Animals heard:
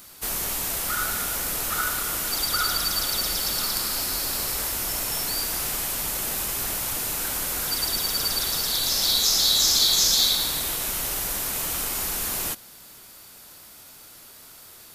American Crow, Black-throated Green Warbler, Dark-eyed Junco, Ovenbird